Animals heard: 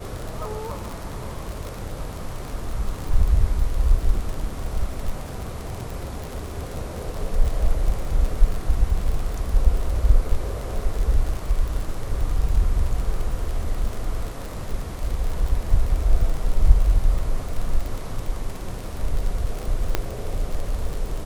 Canada Goose